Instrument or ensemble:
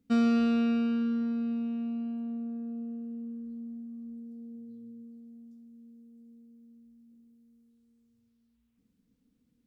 harpsichord